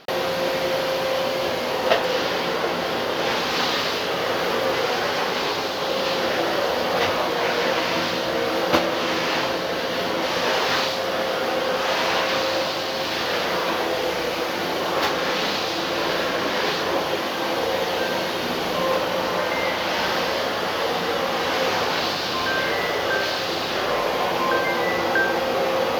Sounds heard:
phone ringing, vacuum cleaner